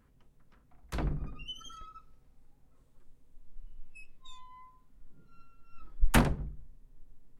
Closetdoor boom stereo verynear
wooden, closet, door